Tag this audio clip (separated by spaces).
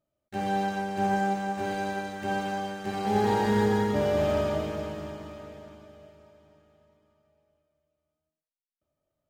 dark synth night